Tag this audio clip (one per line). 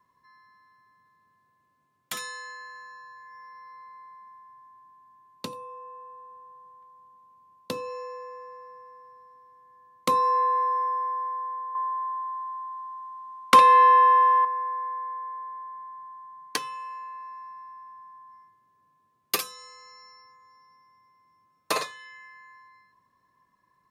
Armour
Blacksmith
Blade
Chopping
Cut
Cutlery
Ding
Draw
Drop
Fantasy
Fight
Floor
Hit
Kitchen
Knife
Knight
Knives
Medieval
Metal
Rip
Scrape
Sharpen
Sharpening
Slash
Stab
Sword
Swords
Swordsman
Twang
Weapon